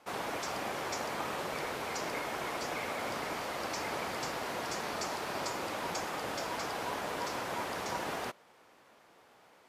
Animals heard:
Northern Double-collared Sunbird